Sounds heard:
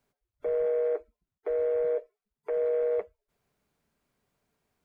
telephone, alarm